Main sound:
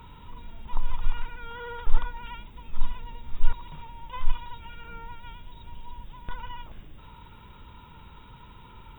mosquito